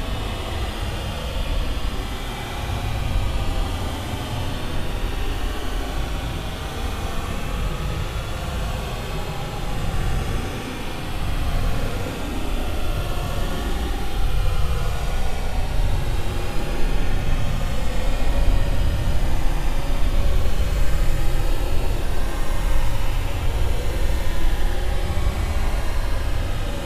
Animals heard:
Black-throated Green Warbler, Common Raven, Ovenbird, Red-eyed Vireo